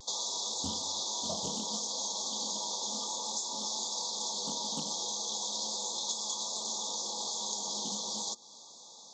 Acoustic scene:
restroom